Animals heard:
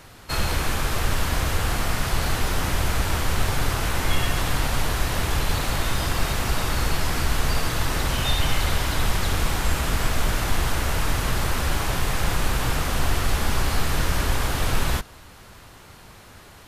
Ovenbird, Winter Wren, Wood Thrush